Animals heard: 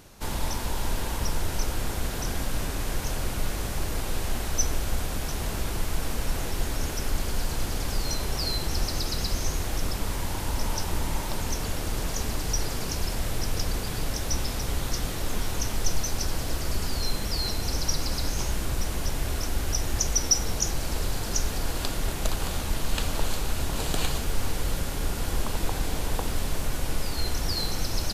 Black-throated Blue Warbler, Nashville Warbler, Unknown